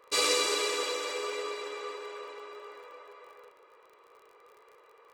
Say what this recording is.
inoe tjing - Part 3
a very nice synthetic spooky hit. made this with a reaktor ensemble.
hit, industrial, scary